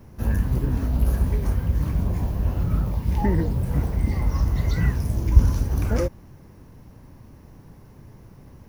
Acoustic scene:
park